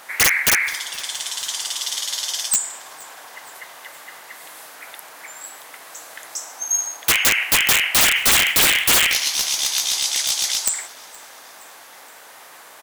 Exotic sounding bird recorded very close with good sound quality
A bird, probably nightingale or some thrush, but I am not an ornithologist to say for sure. Thanks, God bless :)